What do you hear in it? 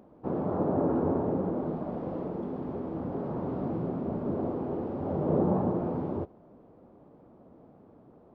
ps flighby highgain 02
The whole group making a slow pass. This one is pretty clean regarding the wanted sounds.
I recorded this one with a higher input gain